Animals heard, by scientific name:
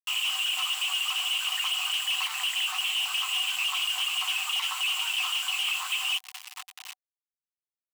Boana bischoffi, Boana faber, Dendropsophus minutus, Leptodactylus latrans, Sphaenorhynchus surdus